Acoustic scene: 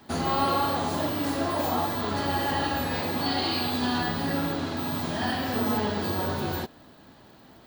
cafe